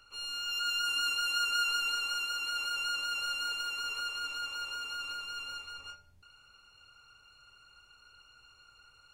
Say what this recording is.
violin arco vib F5
violin arco vibrato
arco, vibrato, violin